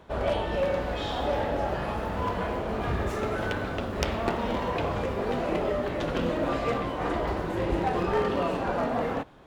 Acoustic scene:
crowded indoor